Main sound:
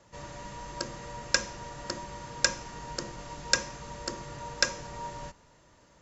valve